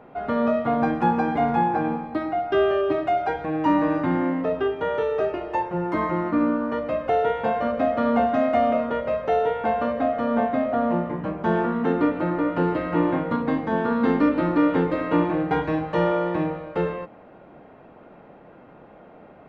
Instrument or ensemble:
solo piano